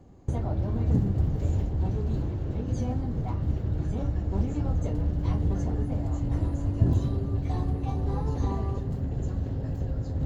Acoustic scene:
bus